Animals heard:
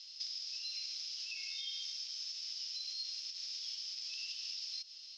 American Robin, Blue Jay, Wood Thrush